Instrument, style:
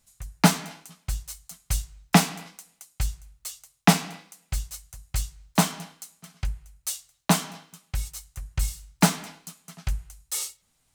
drum kit, rock